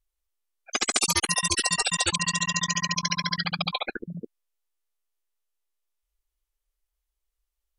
Data processing sound